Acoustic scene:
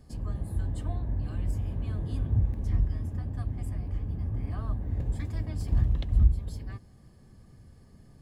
car